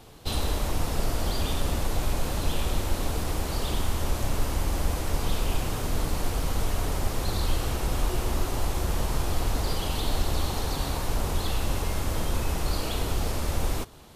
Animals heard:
Hermit Thrush, Ovenbird, Red-eyed Vireo